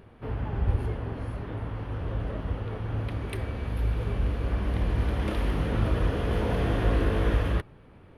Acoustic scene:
residential area